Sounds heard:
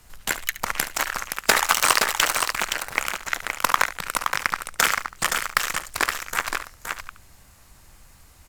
run